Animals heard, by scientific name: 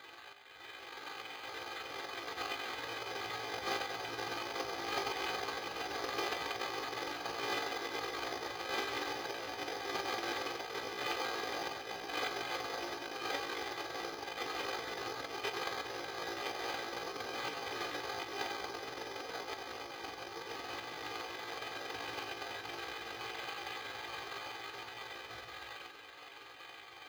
Neotibicen pruinosus